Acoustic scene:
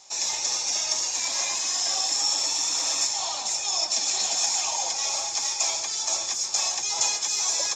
car